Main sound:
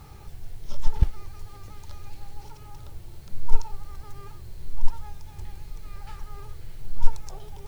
mosquito